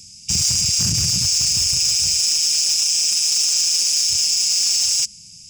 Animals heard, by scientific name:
Cicada barbara